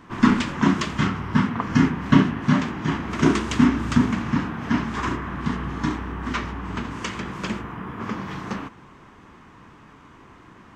winter snow frost
winter, frost, snow